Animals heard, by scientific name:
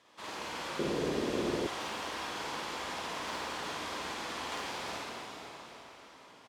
Poecilimon zimmeri